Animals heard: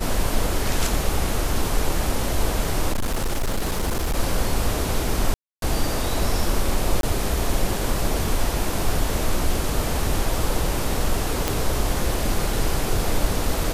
Black-throated Green Warbler